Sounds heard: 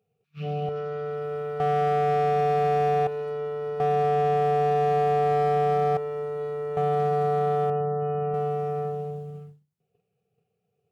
wind instrument and woodwind instrument, musical instrument, music